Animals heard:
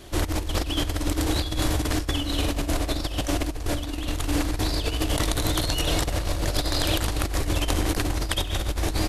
Eastern Wood-Pewee, Red-eyed Vireo